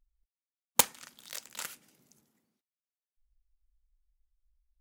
Impacts Splatter Pineapple 002
A series of slushy, splattery impacts made by punching pineapples. Great for fleshy, crunchy, disgusting moments!
bones, flesh, fruit, guts, impact, punch, slush, splat, watermelon